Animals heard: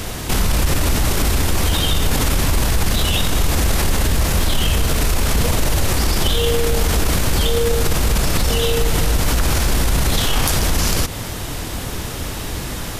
Mourning Dove, Red-eyed Vireo